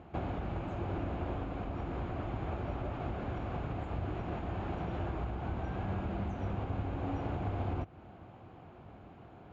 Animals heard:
Rufous-capped Warbler